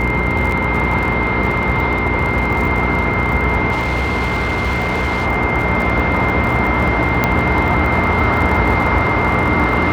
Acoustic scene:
street